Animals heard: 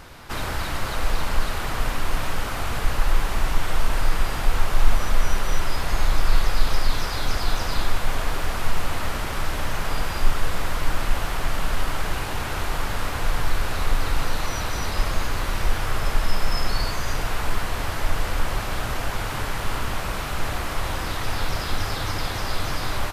Black-throated Green Warbler, Ovenbird